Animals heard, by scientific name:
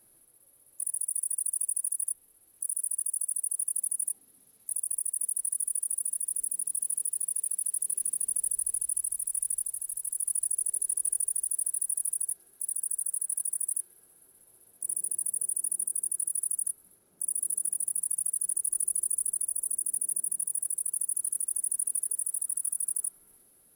Tettigonia viridissima